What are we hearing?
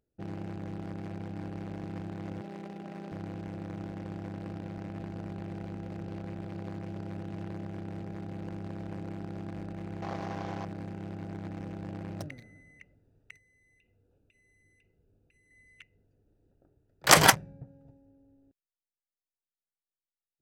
Microwave switched on, runs, beeps and opened
cooking, kitchen, microwave